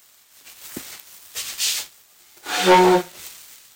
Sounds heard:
footsteps